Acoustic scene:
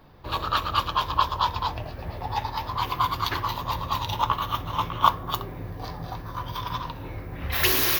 restroom